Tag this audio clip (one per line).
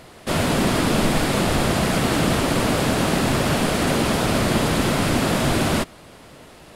forest
lake
national
waterfall
ypsilon